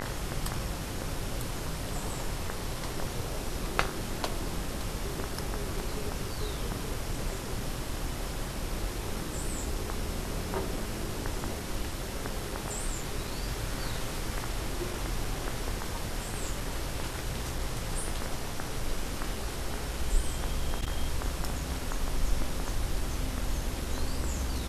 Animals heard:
Rufous-collared Sparrow, unidentified bird